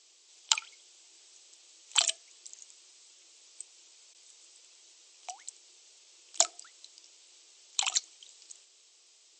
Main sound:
drip